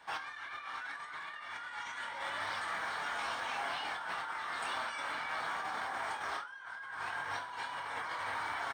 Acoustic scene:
residential area